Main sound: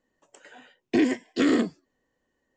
throat clearing